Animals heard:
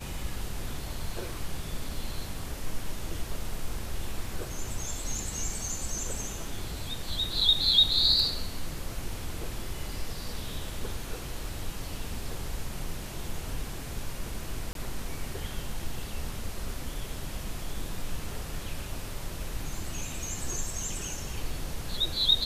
Black-and-white Warbler, Black-throated Blue Warbler, Mourning Warbler, Red-eyed Vireo, Wood Thrush